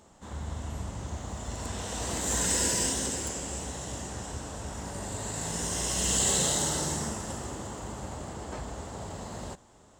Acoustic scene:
street